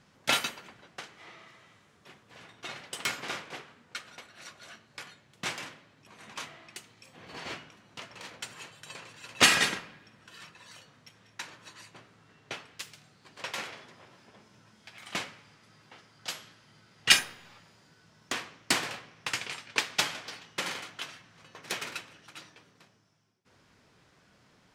Dig in a pile of metal pieces
industry, field-recording, factory, machinery, metal-movement